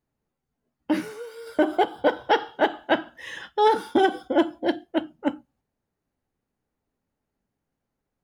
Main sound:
laughter